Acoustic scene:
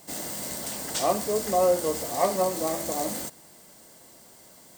restaurant